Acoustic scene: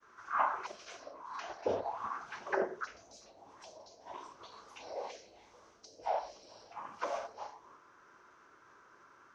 restroom